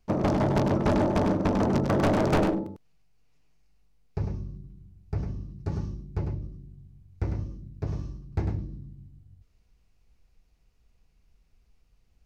Stress. Your pulse is rising.
Modified 15" drum and modified drumsticks. Capacitance mic. Creative Soundblast PCI Platinum.